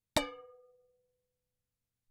hit - peanut can 07
Striking an empty can of peanuts.
metallic, thunked, crashed, strike, banged, whacked, canister, crash, struck, empty